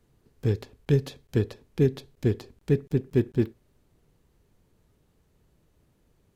8bit8beat
Saying "bit" in a beat, arranged in Audacity, recorded with a Zoom H2.
beatbox, language, male, speaking, voice